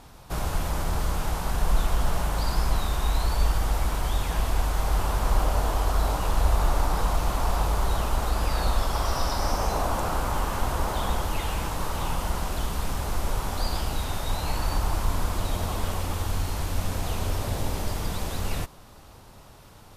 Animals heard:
Black-throated Blue Warbler, Blue-headed Vireo, Chestnut-sided Warbler, Eastern Wood pewee, Scarlet Tanager, Veery